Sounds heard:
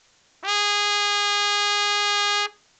trumpet, brass instrument, musical instrument, music